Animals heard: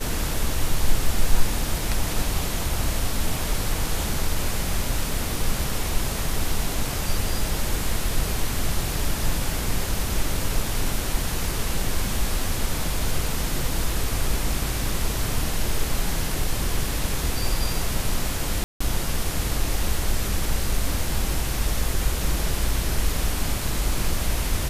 Black-throated Green Warbler